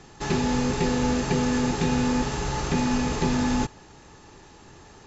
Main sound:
slide rail